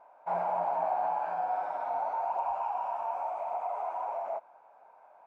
Unsettling, other-worldly sounds created by a reverb circuit with self-limiting feedback and rather extreme modulations on its delays (essentially, a "chorus" effect). It is invitingly interesting in some portions, creepy and downright scary in others. At around 1:51 you can hear some odd vocalizations mixed in to the input of the circuit to create some horror-like background effects, though in many places what sounds like screaming is actually just the sound of the circuit itself. The "circuit" is a virtual circuit I created in Analog Box 2, which created the sound output, but I also used Cool Edit Pro to mix together 4 different runs (one of which was long enough that I divided into two separate and distinct-sounding components). The waveform may look relatively uniform, and there are longish portions that sound mostly the same, but don't be fooled; it does have very different flavors over the course of time.
ambient, background, cinematic, horror, sci-fi, screaming, swirling, synthetic, turbulence